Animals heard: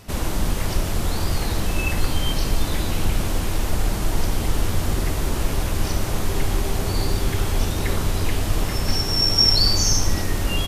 Black-throated Green Warbler, Eastern Wood pewee, Hermit Thrush